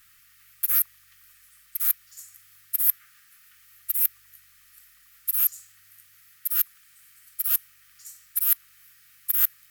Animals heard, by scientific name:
Ephippiger diurnus